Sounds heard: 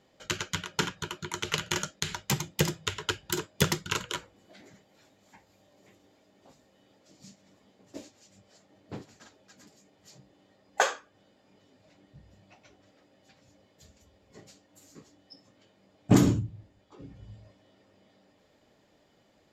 door open close, footsteps, keyboard typing, light switch